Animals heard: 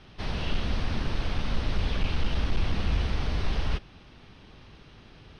Red-eyed Vireo